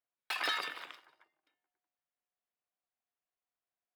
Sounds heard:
shatter, glass